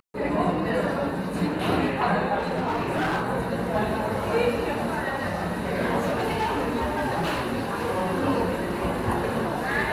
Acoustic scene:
cafe